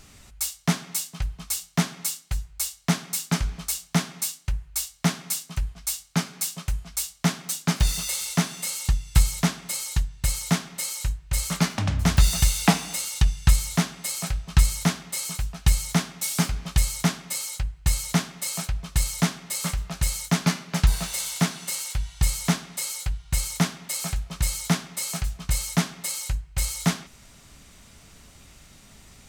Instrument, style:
drum kit, jazz